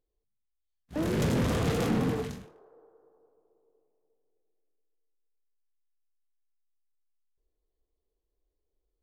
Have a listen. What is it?
Dragon Roar
Scream, Breath, Whoosh, Roar, Monster, Fire, Dragon